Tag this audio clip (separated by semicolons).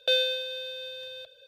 lofi; melody